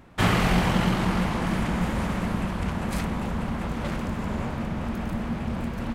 City traffic. Heavy urban traffic.
bus, city-ambience, crossing-beep, heavy-traffic, traffic, tram, trams